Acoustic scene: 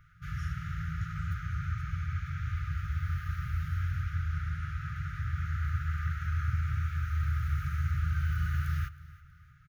street